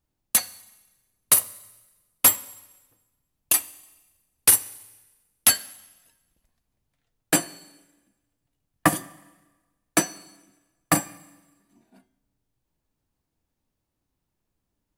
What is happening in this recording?
Blade sounds on wood